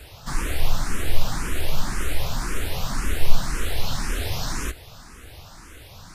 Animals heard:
Northern Parula, Ovenbird